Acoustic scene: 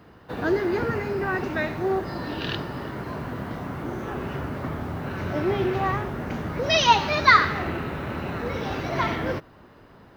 residential area